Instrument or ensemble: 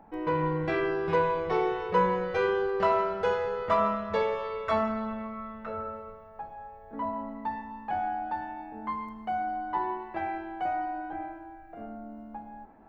solo piano